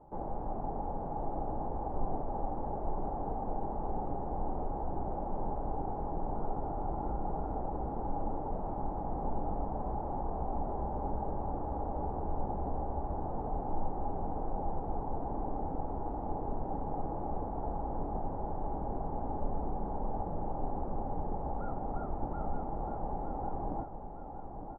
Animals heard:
American Crow